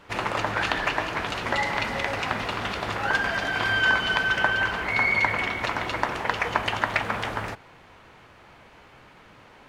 Ambiance - Applausses, Cheers, thanks to the French nursing staff, Grenoble - 2020.03.22
Ambiance, Applausses, Cheers, thanks to the French nursing staff, Grenoble, France